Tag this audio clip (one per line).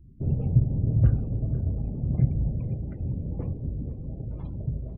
noise
nuclear
rain